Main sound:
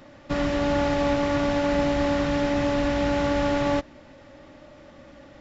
fan